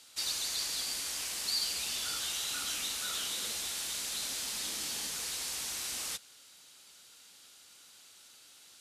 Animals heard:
American Crow, Chestnut-sided Warbler, Eastern Wood pewee, White-throated Sparrow